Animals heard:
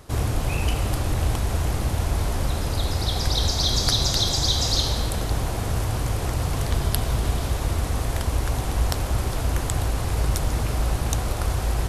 Ovenbird, unidentified bird